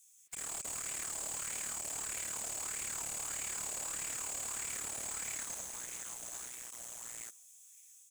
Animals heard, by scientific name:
Mecopoda elongata